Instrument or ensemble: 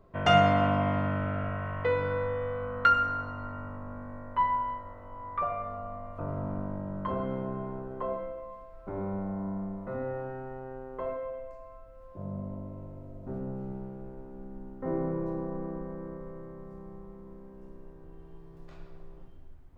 solo piano